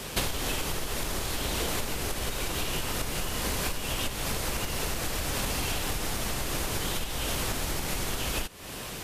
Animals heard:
Red-eyed Vireo